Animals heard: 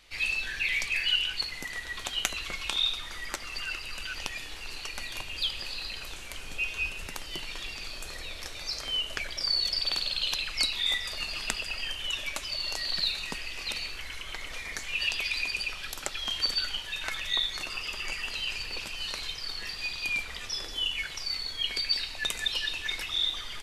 Apapane, Iiwi, Red-billed Leiothrix